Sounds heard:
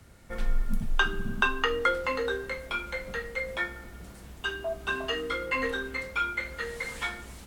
phone ringing